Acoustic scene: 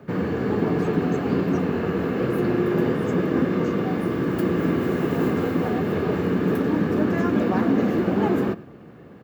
subway